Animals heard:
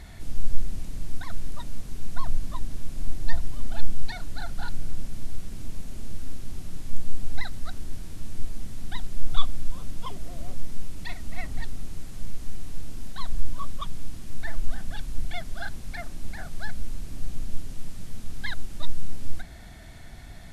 Hawaiian Petrel